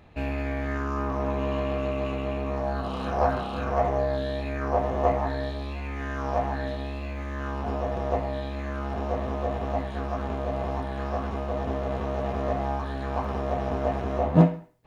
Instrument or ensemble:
didgeridoo